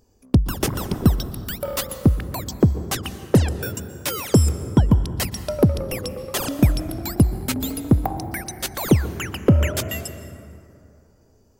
rock crushes scissors
beat, digital, electronic, fm, loop, modular, synth, synthesizer, weird